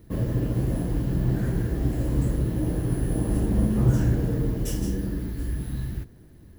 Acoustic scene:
elevator